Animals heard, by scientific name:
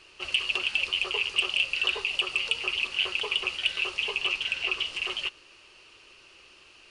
Boana faber, Physalaemus cuvieri, Scinax perereca, Sphaenorhynchus surdus